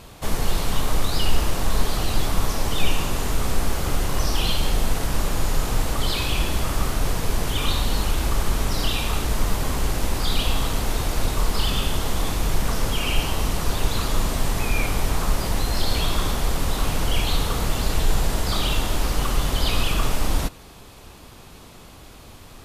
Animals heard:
Broad-winged Hawk, Eastern Chipmunk, Red-eyed Vireo